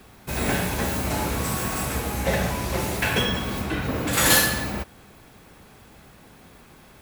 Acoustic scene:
cafe